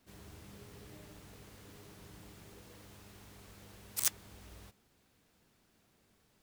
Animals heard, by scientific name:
Tessellana lagrecai